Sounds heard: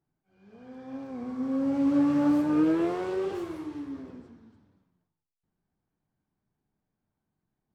motorcycle, motor vehicle (road), vehicle